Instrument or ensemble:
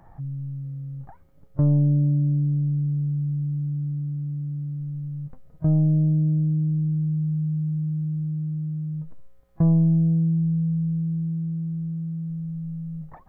electric guitar